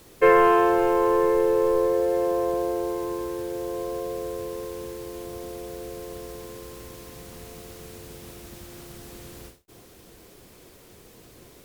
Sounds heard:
piano, keyboard (musical), musical instrument, music